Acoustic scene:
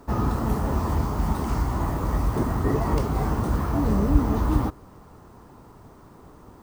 park